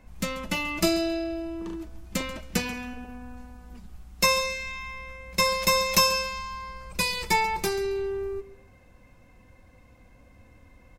acoustic guitar playing a riff.
guitar, acoustic, sound